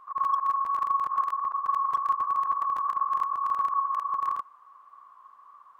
population noise 1
Like the tags say: blips and pops in a very reverby space. It is made with Pd.